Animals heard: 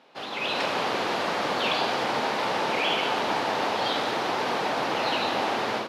Common Yellowthroat